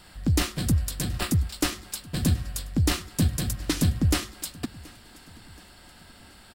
Drumloop 96BPM - En marcha
This is a beat I made more than ten years ago (oh my god, how time flies!). "En marcha" is a way to say in my native language (Spanish) "let's go". I chose this name because this beat inspires me a lively attitude to go forward. And funny (because the 'swing' or 'shuffle').
This drumloop is a mix between a variation of a famous Jungle beat and some basic drum elements.
Hope you enjoy it!